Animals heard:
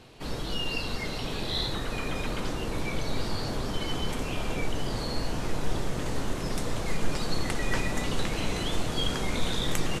Apapane, Hawaii Amakihi